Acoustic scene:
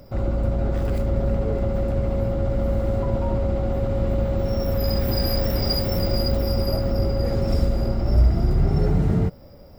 bus